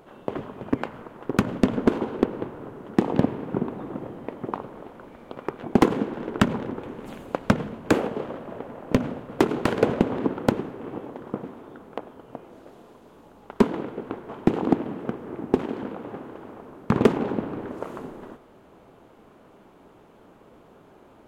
Ilotulitus Uudenvuoden aattona pienellä paikkakunnalla. Ilotulitusrakettien pauketta, välillä voimakkaita paukkuja. Joitain kaukaisia ihmisääniä.
Paikka/Place: Suomi / Finland / Vihti, Nummela
Aika/Date: 31.12.1992